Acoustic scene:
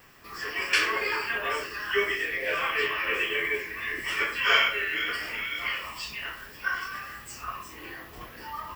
crowded indoor